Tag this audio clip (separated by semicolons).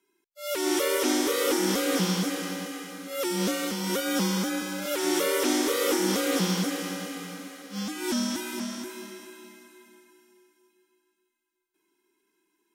pad; synth